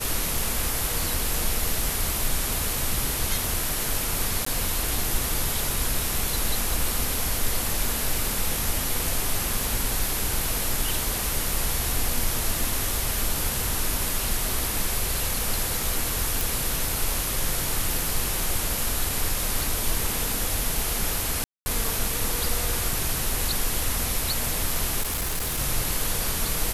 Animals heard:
House Finch